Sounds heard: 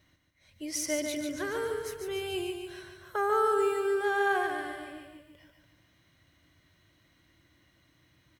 female singing, human voice, singing